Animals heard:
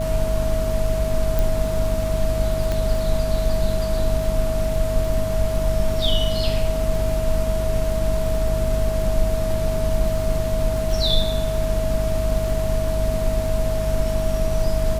Black-throated Green Warbler, Blue-headed Vireo, Ovenbird